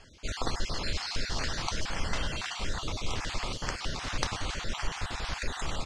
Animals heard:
Black-throated Blue Warbler, Wood Thrush